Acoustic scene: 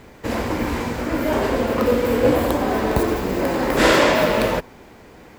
subway station